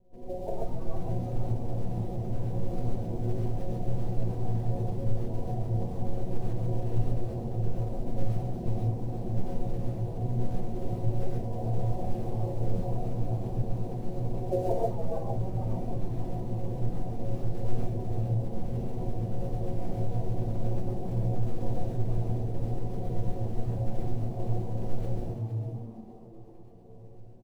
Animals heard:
Black-throated Antbird, Piratic Flycatcher, Plumbeous Pigeon, Russet-backed Oropendola, Undulated Tinamou, White-winged Becard